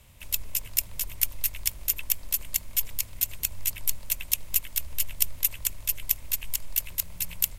Clockwork Timer 01
Clockwork mechanism ticking type 1. Unedited sound.
bomb, clock, clockwork, escapement, machine, mechanism, tic, tick, ticking, time, timepiece, timer, watch